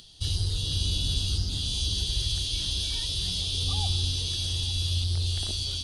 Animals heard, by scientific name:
Psaltoda plaga